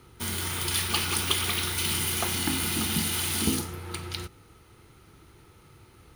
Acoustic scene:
restroom